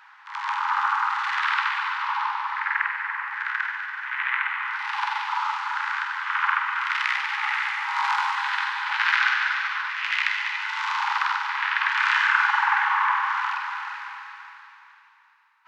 electronic reverberated pulses sequence
pulses, synthesizer, transformation